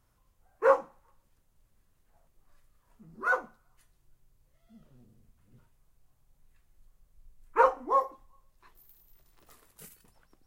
I was playing with my mixed-breed dog, Mia, the other day, and so recorded her doing things. Running around, barking, panting, etc.
Sorry for the handleing noise and other unwanted noises you might find throughout the recording; I didn't even plan to record but then I thought why not, so I was unprepared.
Have a wonderful day; sharing is caring ☺